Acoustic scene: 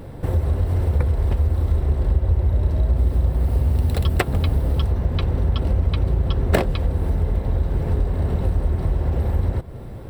car